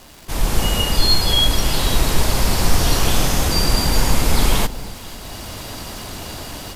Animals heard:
Black-throated Blue Warbler, Black-throated Green Warbler, Hermit Thrush, Red-eyed Vireo